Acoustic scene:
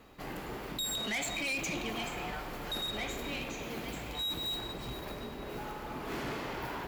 subway station